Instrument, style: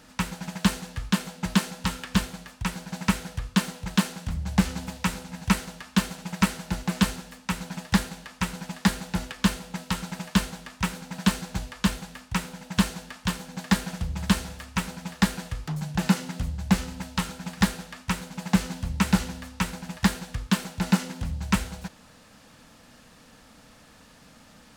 drum kit, neworleans